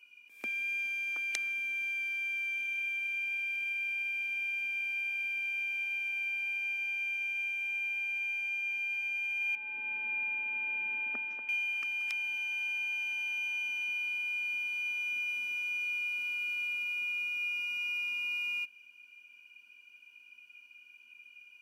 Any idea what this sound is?
After the boiling, our coffee maker did that sound.
coffee, maker